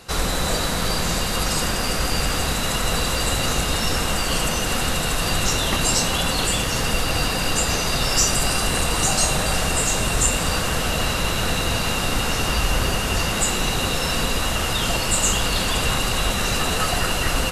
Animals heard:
Rufous-capped Warbler